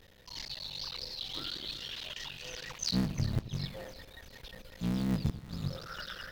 Kaulushaikara, lintuja ruovikkoisella lahdella, kevät / Bittern bellows in a canebrake on a lake in the spring, lots of other birds having a display
Kaulushaikaran matalia mylväisyjä ruovikkoisella järvellä, kuin pulloon puhallettaisiin. Kevät, järvi, runsaasti muita lintuja soitimella.
Paikka/Place: Suomi / Finland / Kitee, Puruvesi
Aika/Date: 16.05.2002
Soundfx, Field-Recording, Lintu, Yleisradio, Soidin, Bittern, Linnut, Display, Bird, Birds, Finland, Tehosteet, Luonto, Suomi, Nature, Yle, Spring, Finnish-Broadcasting-Company